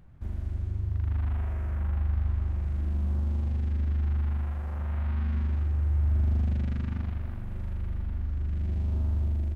Future Ambience Background. Cinematic Ambience Background. ambience atmosphere background effect electronic future fx pad processed sci-fi sfx sound-design synth
Album: Cinematic